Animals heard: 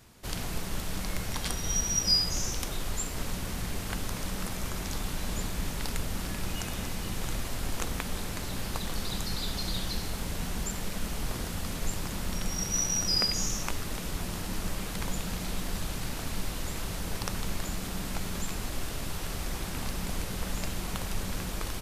Black-throated Green Warbler, Hermit Thrush, Ovenbird